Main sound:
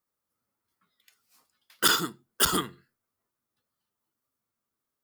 cough